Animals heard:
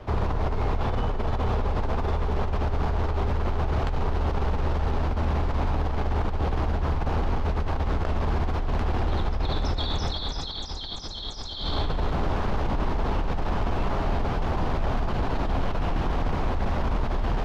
Hermit Thrush, Ovenbird